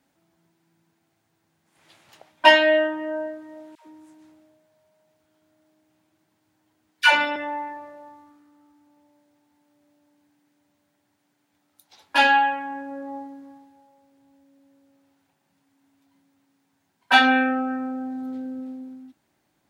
The recording includes isolated notes recorded from the popular Turksih music instrument kanun. All chromatic tones within the range of the instrument is contained.